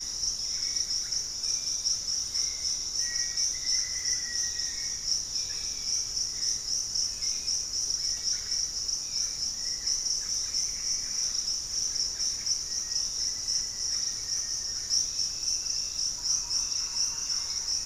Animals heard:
Black-faced Antthrush, Hauxwell's Thrush, Russet-backed Oropendola, Thrush-like Wren, unidentified bird